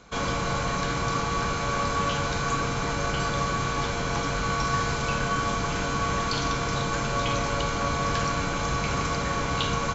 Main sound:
pump